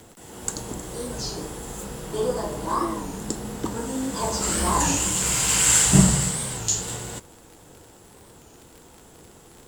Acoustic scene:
elevator